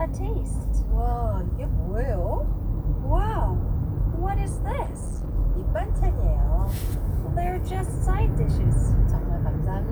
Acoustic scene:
car